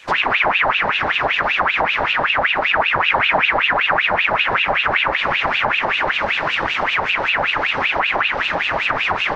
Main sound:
ship or boat